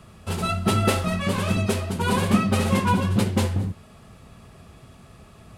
Folk Music Family Band playing on street in Hermosillo